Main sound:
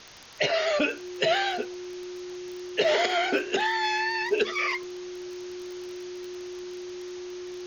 cough